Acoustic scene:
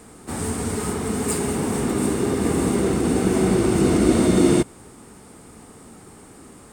subway station